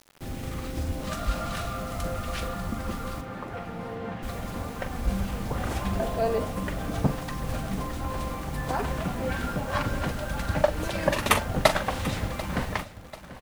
Glasgow on the plane 060716
06.07.2016: around 2:00 p.m. Airport in Glasgow - on the plane. General atmo of boarding. Recorder - zoom h1, no processing.
airplane, noise, plane, take-off